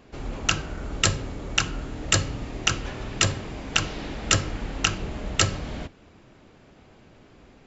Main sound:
valve